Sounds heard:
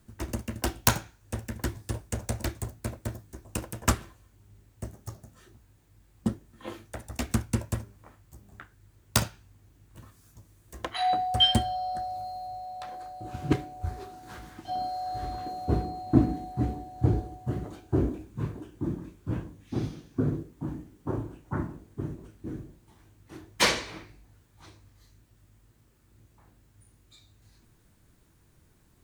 bell ringing, door open close, footsteps, keyboard typing